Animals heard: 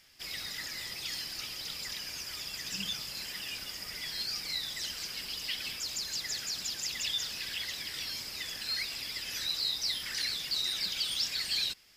Pale White-eye